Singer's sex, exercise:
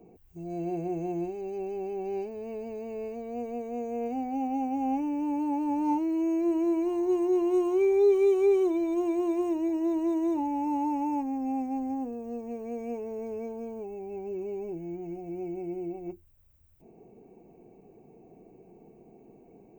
male, scales